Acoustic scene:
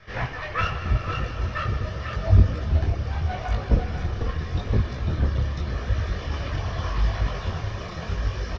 residential area